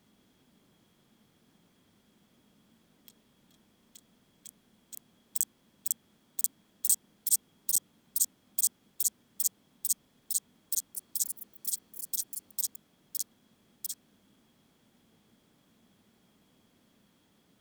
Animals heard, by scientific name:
Thyreonotus corsicus